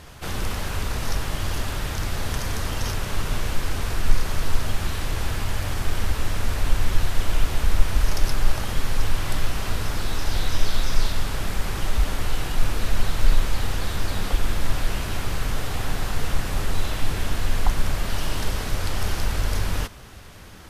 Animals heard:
Ovenbird